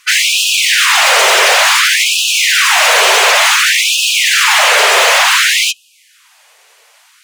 Sluice of the "Canal du Midi" ORTF
A close up, quite agressive sound of a sluice flowing at maximum. Recorded at the Canal du Midi, Moissac, France, with a Nagra LB and 2 BeyerDynamic MC930 (ORTF).
field-recording, waterfall, flow, MC930, nature, Nagra, close-up, river, stream, water, LB